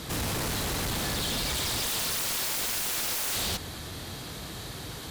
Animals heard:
Hermit Thrush, Ovenbird